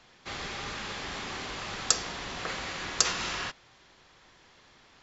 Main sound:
valve